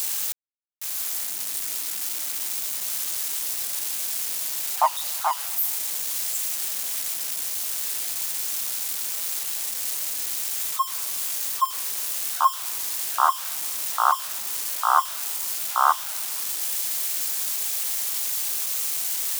Toads Sh
A stereo field-recording of toads (Bufo bufo) in a pond during the mating season.Also present is a quiet frog and a distant sheep . Sony PCM-M10